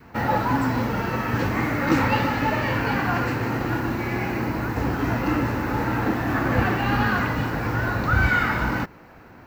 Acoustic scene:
park